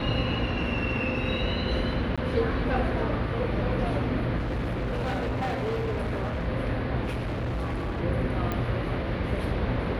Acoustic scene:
subway station